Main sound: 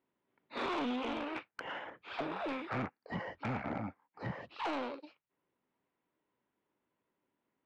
sniff